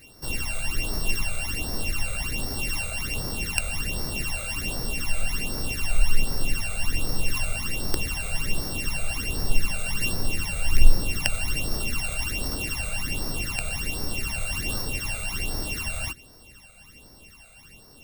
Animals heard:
Hawaii Amakihi